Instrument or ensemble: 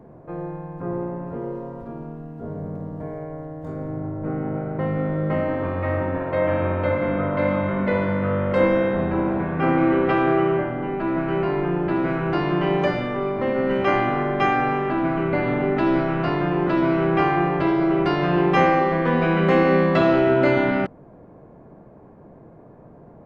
solo piano